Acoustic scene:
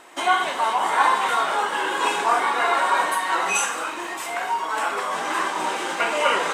restaurant